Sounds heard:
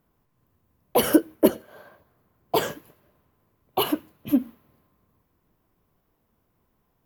cough, respiratory sounds